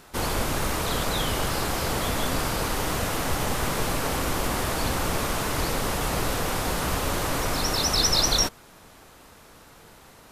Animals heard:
Fox Sparrow, MacGillivray's Warbler